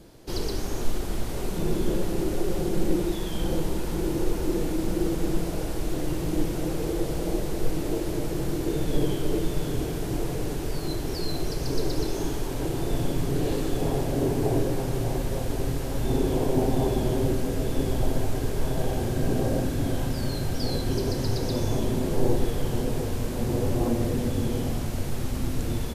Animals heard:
Black-throated Blue Warbler, Blue Jay